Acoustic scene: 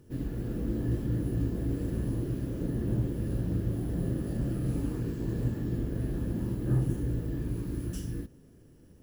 elevator